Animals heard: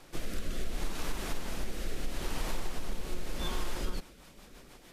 Red-eyed Vireo, Yellow-rumped Warbler